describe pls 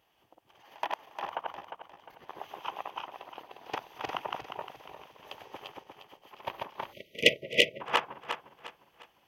Newspaper Flipping
paper, new, pages, Newspaper, turning, flip